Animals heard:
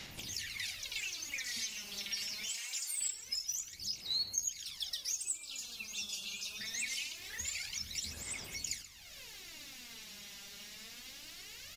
Amethyst Sunbird, White-browed Sparrow-Weaver